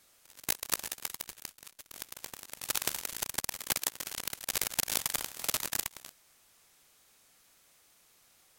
Electrified granules v1
Synthesized granular noise